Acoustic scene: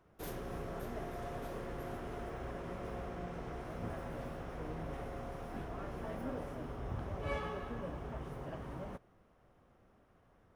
subway